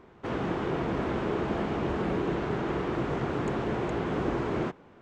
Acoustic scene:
subway